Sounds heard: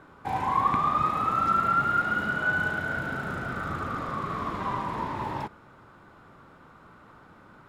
traffic noise and roadway noise, motor vehicle (road), vehicle